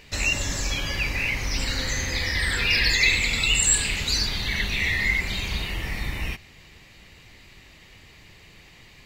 20200603-042117-Bird Song Garden - Early Morning In Suburbs
Birdsong recorded very early in the morning, in the suburbs of a Danish town. Recording made in the month of May.
nature, morning, field-recording, early, suburbs, Scandinavia, ambient, bird, birds, spring, outdoor, animals, ambience, birdsong, Denmark